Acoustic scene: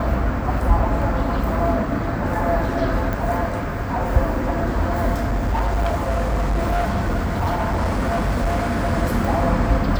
residential area